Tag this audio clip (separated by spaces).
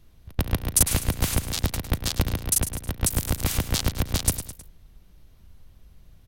electronic noise